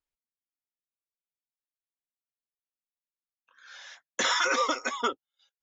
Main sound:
cough